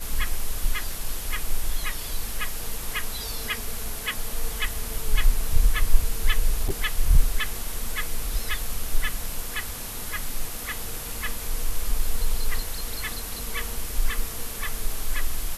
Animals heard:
Erckel's Francolin, Hawaii Amakihi